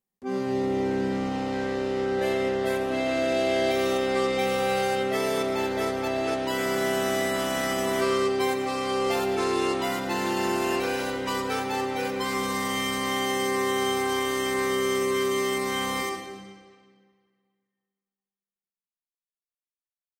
Pirate's Bounty
Just a little musical jingle for a good treasure hunt!
bounty, cartoon, film, find, found, free, funny, game, gold, loop, movie, music, pirate, soundesign, soundtrack, theme